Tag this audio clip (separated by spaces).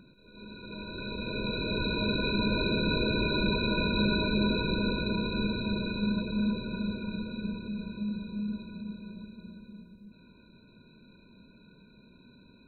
ambient breath dark